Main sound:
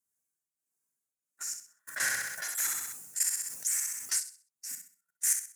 sniff